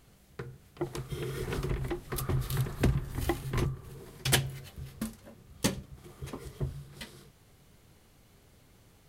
Attic Door Springs 2 (climbing the ladder)
The springs on this ceiling door were super metallic so I wanted to record them, sorry for any time I touch the mic!
metal, close, wood, foley, wooden, attic, thump, door, resonant, springs, squeak, open, metallic, creak